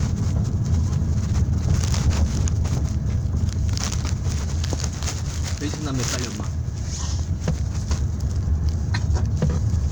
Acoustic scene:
car